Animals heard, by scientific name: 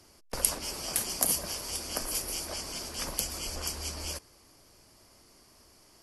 Cicada orni